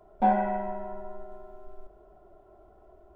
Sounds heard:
gong, percussion, musical instrument, music